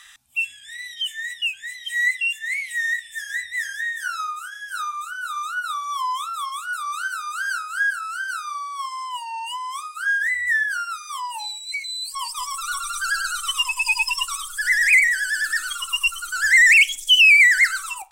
A woodwind thing with a fipple, no tone holes, and a piston at the far end for changing pitch. (Honestly, I don’t know what its name is in English nor in Russian. If you do—comment, please!)
Recorded by Sony Xperia C5305.
Update: horay, now I know its name.
woodwind, bird, cartoon, descending, swanee-whistle, pipe, ascending, fx, slide-whistle